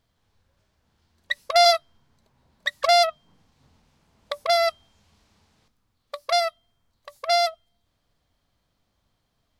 bicycle horn toots comedy ish
bicycle, comedy, toots